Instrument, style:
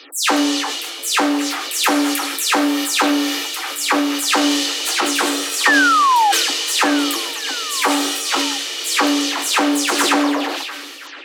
drum kit, rock